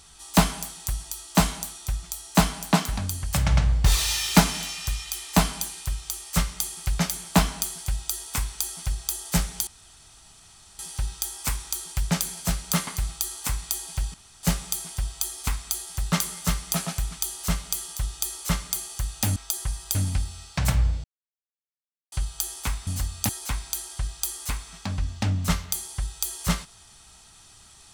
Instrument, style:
drum kit, dance